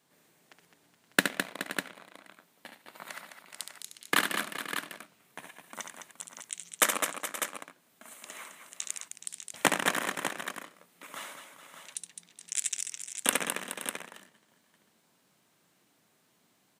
DiceRollingSounds Percentile
This file contains the sounds of percentile dice (pair of d10's) not included in other files for the set.
Dice rolling sounds. Number of dice: 1, 5, and 10+ samples. Type of dice: d2 (coin), d4, d6, d8, d10, d12, d20, d100 (two d10's). Rolling surfaces: wood, tile, and glass.
d100, dice, die, game, roll, rolling, rpg, throw, throwing